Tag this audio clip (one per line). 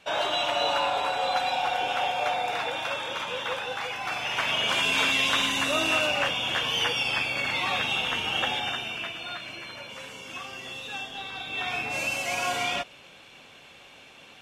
against
people
whistle